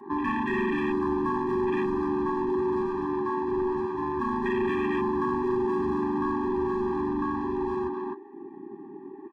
A guitar through a pitch shifter and echo. It should loop seamlessly if you're into that.